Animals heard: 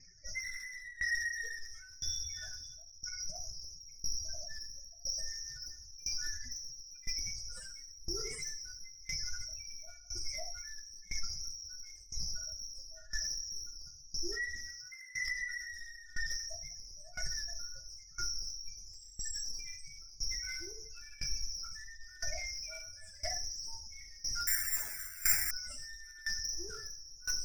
Amazonian Motmot, Black-faced Antthrush, Cinereous Tinamou, Gray Antbird, Hauxwell's Thrush, Plain-throated Antwren, Plumbeous Pigeon, Screaming Piha, White-throated Toucan, unidentified bird